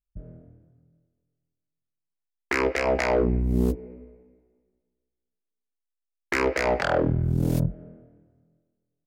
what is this
07 bassloop electronic
Electronic bass loop extracted from an Ableton project that I chose to discontinue. I used RobPapen Blue to create the sound and some effects like saturation for processing. Lowcut below 35Hz.